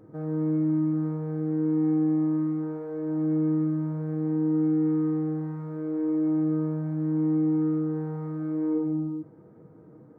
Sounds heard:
organ, keyboard (musical), musical instrument, music